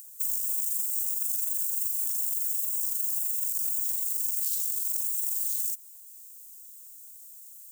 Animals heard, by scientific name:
Stauroderus scalaris